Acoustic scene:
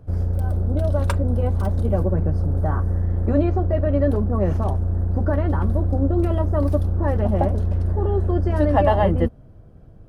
car